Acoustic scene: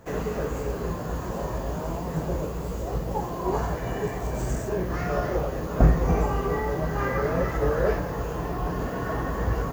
residential area